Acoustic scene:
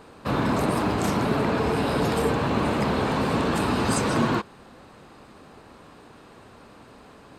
street